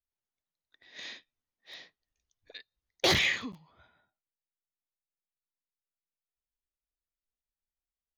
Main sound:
sneeze